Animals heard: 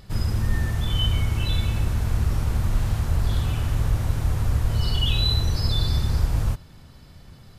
Hermit Thrush, Red-eyed Vireo